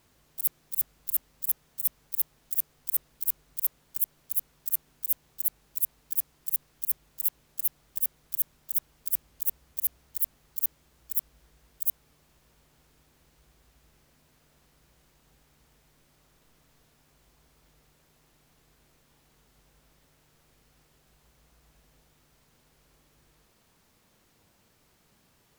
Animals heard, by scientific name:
Antaxius spinibrachius